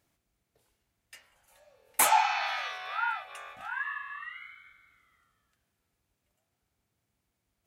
Two Man Saw - Manipulations 3
1.5 meter long crosscut two-man saw with wooden handles being bent, scratched or dropped using various tail alterations and manipulations. Occasional disturbance in the left channel due to unexpected recording equipment issues.